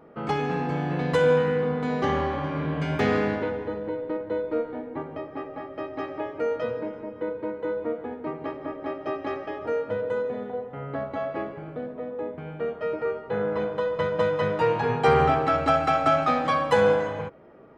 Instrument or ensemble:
solo piano